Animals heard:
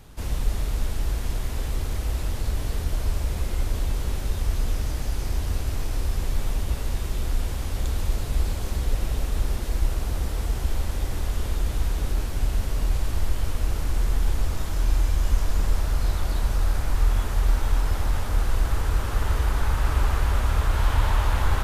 Hermit Thrush